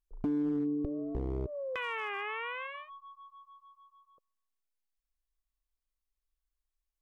20140316 attackloop 120BPM 4 4 Analog 1 Kit ConstructionKit WeirdEffectsStepFiltered2
This loop is an element form the mixdown sample proposals 20140316_attackloop_120BPM_4/4_Analog_1_Kit_ConstructionKit_mixdown1 and 20140316_attackloop_120BPM_4/4_Analog_1_Kit_ConstructionKit_mixdown2. It is a weird electronid effects loog which was created with the Waldorf Attack VST Drum Synth. The kit used was Analog 1 Kit and the loop was created using Cubase 7.5. Various processing tools were used to create some variations as walle as mastering using iZotope Ozone 5.
120BPM, electro, dance, electronic, ConstructionKit, weird, loop, rhythmic, sci-fi